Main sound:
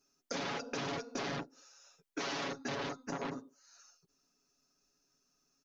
cough